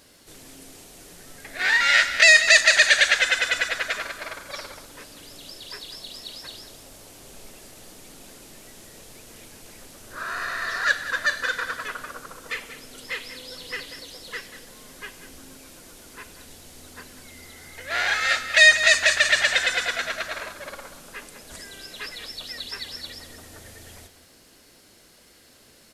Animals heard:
Erckel's Francolin, Hawaii Amakihi